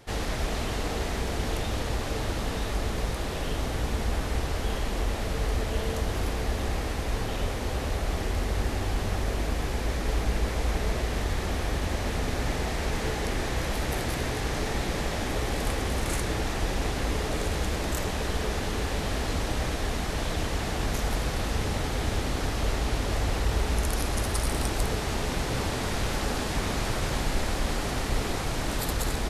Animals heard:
Red-eyed Vireo